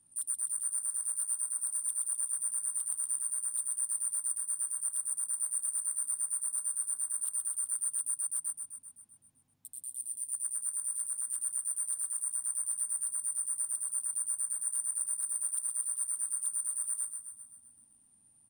Night Cricket (single)
This night cricket has entered inside my sink.. I don't know how and why! I recorded it as my computer wasn't far. You can hear it's inside the sink and its wings are touching the inside of the sink.
ntg3+ into RME babyfacepro
night, cricket, insects, summer, nature, crickets